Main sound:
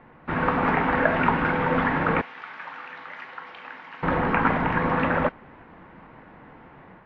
pump